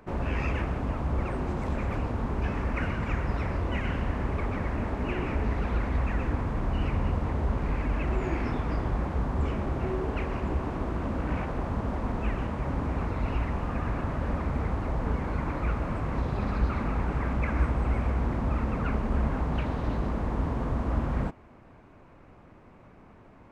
a murder of jackdaws
Despite its menacing (for non-native English speakers, at least) title, it's just a minute-long clip with jackdaws clattering. There was a huge flock of them circling above the slums I reside in, so I took the chance. A usual drone from nearby streets and a murmur of a group of janitors standing in the distance are heard as well. Recorded in the Moscow, at around 9am.
jackdaw, city, nature, drone, murmur, ambience, birds, field-recording